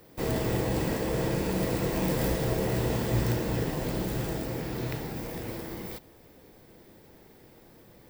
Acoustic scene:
elevator